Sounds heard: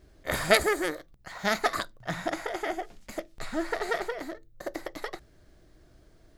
laughter, human voice